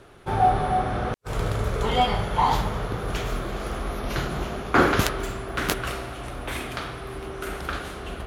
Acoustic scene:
elevator